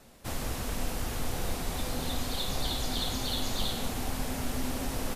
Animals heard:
Ovenbird